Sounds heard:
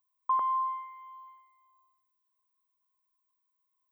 piano, keyboard (musical), musical instrument, music